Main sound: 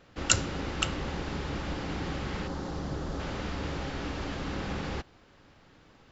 valve